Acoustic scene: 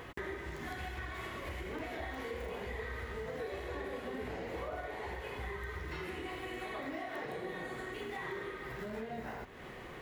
crowded indoor